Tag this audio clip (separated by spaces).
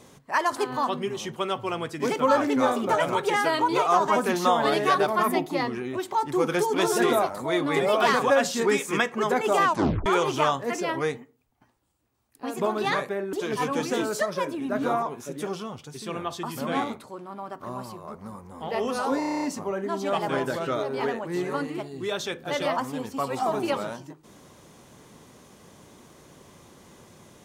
vocal-ambiences localization-assets interior stock-exchange